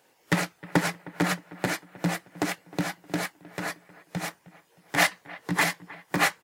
Sweeping fingers actors a wooden table recorded this with USB Blue Snowflake Microphone